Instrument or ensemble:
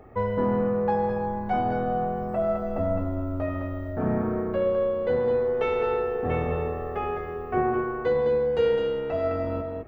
solo piano